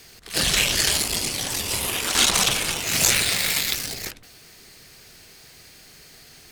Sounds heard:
tearing